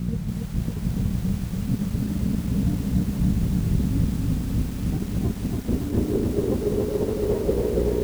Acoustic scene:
bus